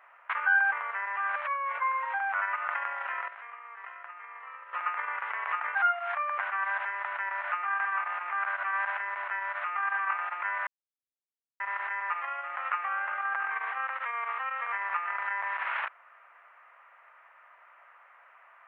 Blues for the masses 06 B
Jazz or blues piano samples.
classical, jazz, piano